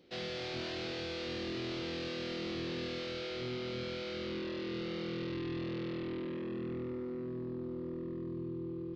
01 Dist guitar power e long
Long e power chord - Distorted guitar sound from ESP EC-300 and Boss GT-8 effects processor.